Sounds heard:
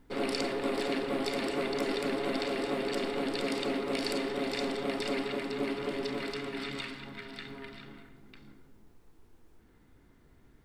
mechanical fan, mechanisms